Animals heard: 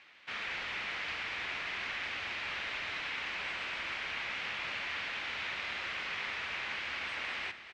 Golden-crowned Kinglet, Mountain Chickadee